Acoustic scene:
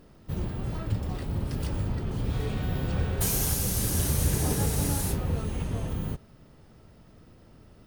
bus